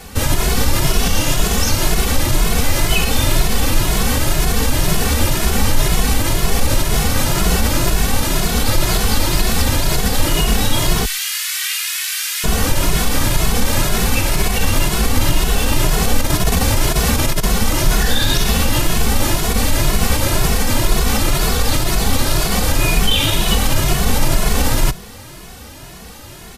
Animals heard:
Blue-headed Vireo, Common Yellowthroat, Hermit Thrush, Northern Parula, Red-winged Blackbird